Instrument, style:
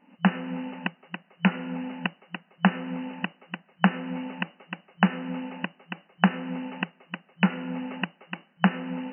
drum kit, rock